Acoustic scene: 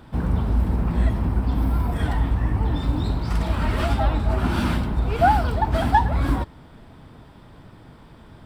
park